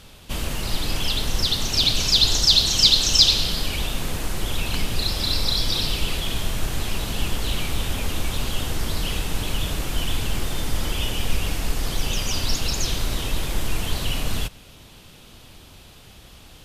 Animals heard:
Chestnut-sided Warbler, Mourning Warbler, Ovenbird, Red-eyed Vireo